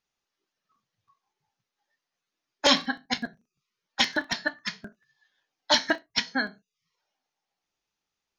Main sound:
cough